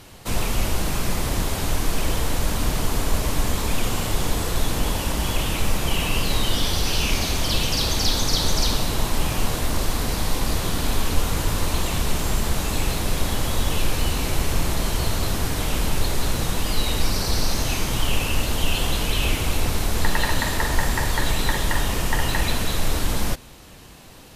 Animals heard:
American Robin, Black-throated Blue Warbler, Blackburnian Warbler, Ovenbird, Red-eyed Vireo, Scarlet Tanager, Veery, Yellow-bellied Sapsucker